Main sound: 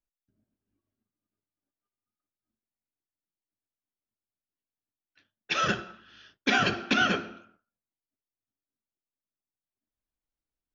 cough